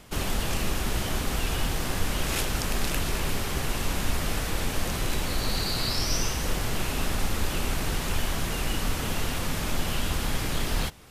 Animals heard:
American Robin, Black-throated Blue Warbler, Ovenbird